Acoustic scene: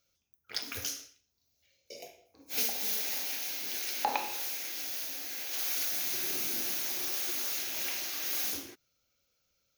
restroom